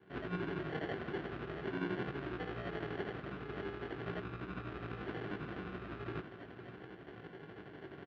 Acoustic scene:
cafe